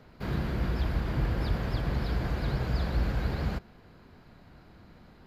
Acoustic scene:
street